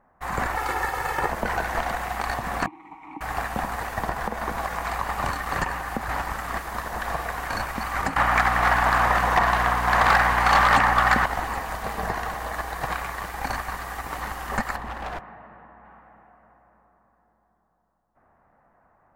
Merry Christmas
50 jingle bells in a carton, with a contact mic attached, slowly rotated.